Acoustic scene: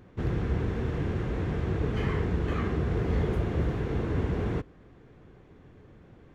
subway